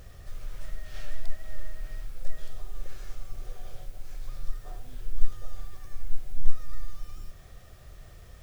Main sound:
mosquito